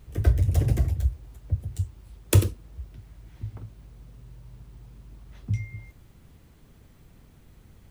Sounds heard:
keyboard typing, phone ringing